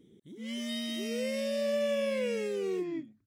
sound representing a reaction for mistake situations, recorded by shotgun microphone a d vocal
Gravado para a disciplina de Captação e Edição de Áudio do curso Rádio, TV e Internet, Universidade Anhembi Morumbi. São Paulo-SP. Brasil.